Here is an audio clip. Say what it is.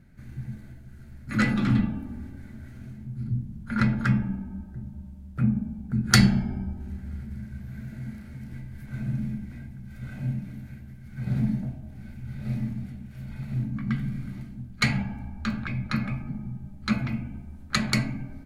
Turning a vise in a workshop.
de, r26, R, metal, vise, ntg3, Roland, industrial